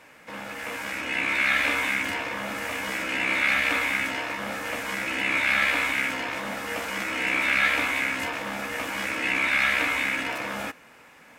Concrete mixer Front
Concrete mixer, running outside, recorder with a Zoom H2n, Front
concrete, front, mixer, surround